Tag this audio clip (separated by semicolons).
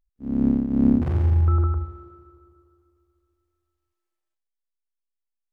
delay; slow-release; processed; sound; pan; explosion; distortion; synthesis; electronic; panning; medium-attack; filter